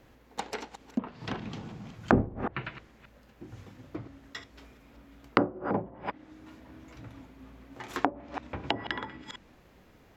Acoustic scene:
kitchen